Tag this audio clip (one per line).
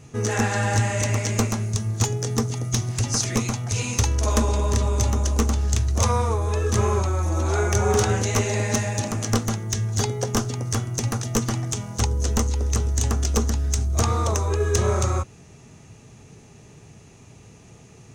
drum-beat
acapella
drums
Indie-folk
guitar
sounds
beat
acoustic-guitar
percussion
original-music
bass
indie
loops
loop
vocal-loops
Folk
looping
whistle
free
harmony
samples
synth
melody
piano
voice
rock